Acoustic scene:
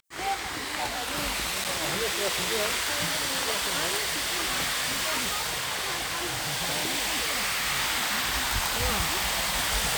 park